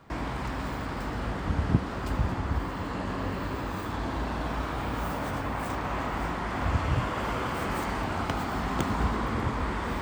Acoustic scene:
street